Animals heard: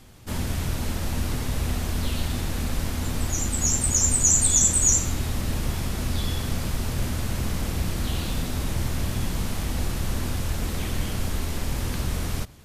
Black-and-white Warbler, Black-capped Chickadee, Blue-headed Vireo